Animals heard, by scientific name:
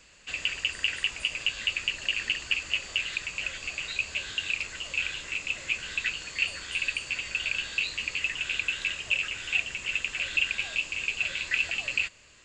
Boana bischoffi, Elachistocleis bicolor, Scinax perereca, Sphaenorhynchus surdus